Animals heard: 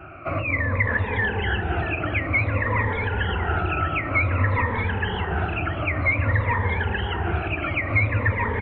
Spotted Morning-Thrush